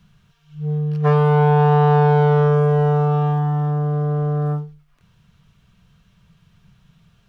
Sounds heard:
wind instrument and woodwind instrument, musical instrument, music